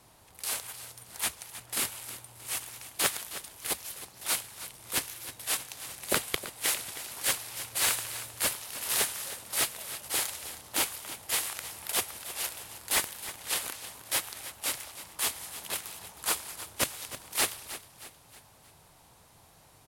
Footsteps in forest close
Recorded using a Zoom H4N the sound of boots walking through a dry wooded area with dry leaves underfoot. even and mid paced
boots, close, footsteps, leaves, walk